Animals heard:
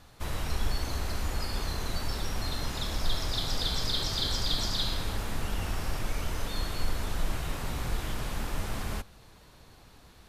Black-throated Green Warbler, Ovenbird, Winter Wren